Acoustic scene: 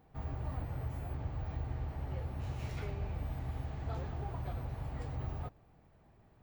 bus